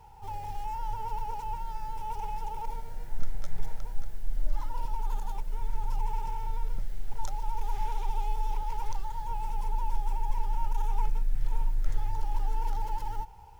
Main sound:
mosquito